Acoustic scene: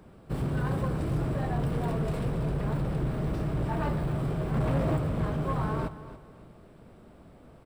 subway